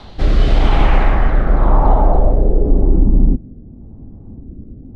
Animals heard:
Ovenbird